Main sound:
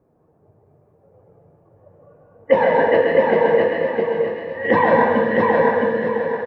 cough